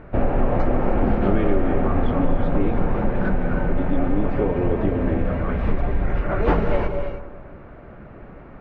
riding an ubahn train in berlin. people chatting stations being announced doors opening/closing traintrack sounds in the background.